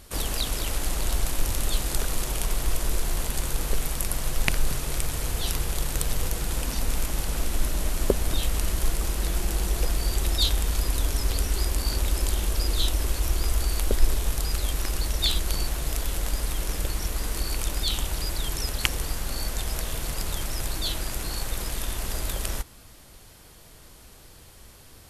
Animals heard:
Eurasian Skylark